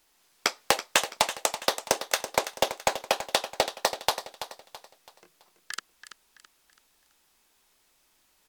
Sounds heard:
clapping, hands